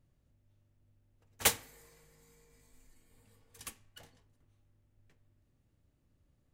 I'm a student studying sound and I and recording sounds this is one of the recordings.
This sound is of a toaster being turned on and off.